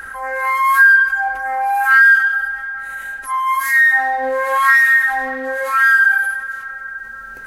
Flute Play C - 13
Recording of a Flute improvising with the note C
Acoustic, Flute, Instruments